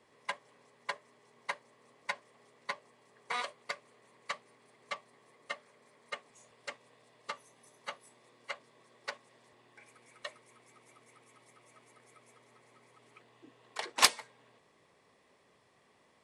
Inserting, reading and ejecting computer floppy disk (3.5")
computer, electromechanics, floppy, floppy-disk, machine, reading-floppy